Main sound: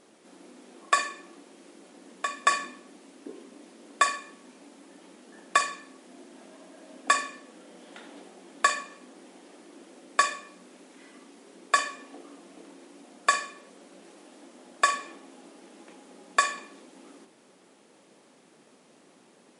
drip